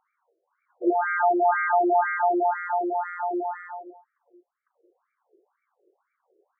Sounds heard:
bowed string instrument, musical instrument, music